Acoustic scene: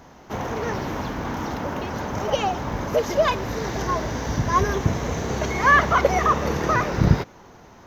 street